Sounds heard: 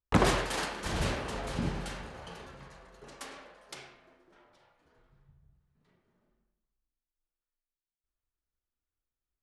crushing